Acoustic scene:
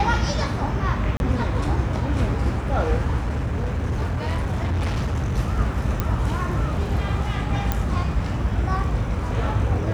residential area